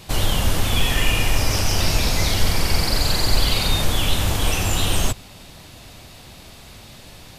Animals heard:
Black-capped Chickadee, Blackburnian Warbler, Chestnut-sided Warbler, Pine Warbler, Scarlet Tanager, Wood Thrush